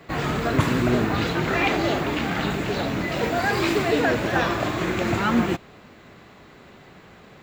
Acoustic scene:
park